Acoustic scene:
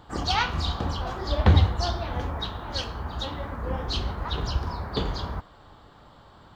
park